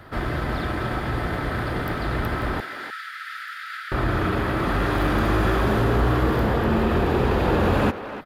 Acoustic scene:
street